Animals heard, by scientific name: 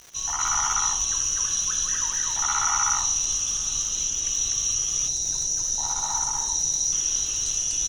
Phyllomedusa sauvagii